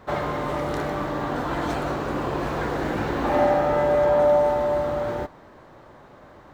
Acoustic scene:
crowded indoor